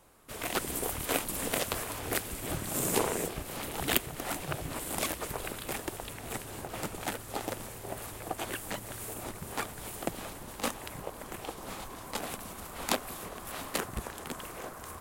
sheep chewing gras
ambiance, chewing, field-recording, gras, nature, sheep, summer